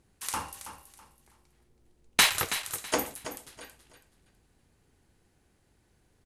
Glass bottles breaking on cement. Microphone used was a zoom H4n portable recorder in stereo.